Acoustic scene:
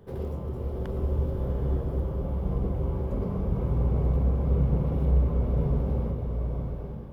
bus